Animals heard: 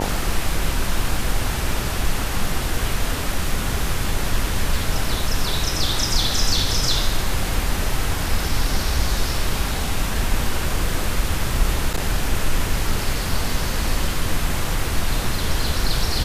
Ovenbird, Swamp Sparrow